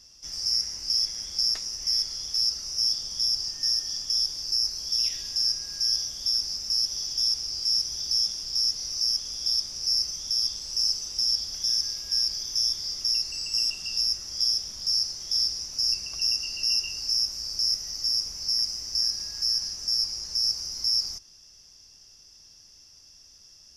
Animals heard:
Gray Antbird, Hauxwell's Thrush, Thrush-like Wren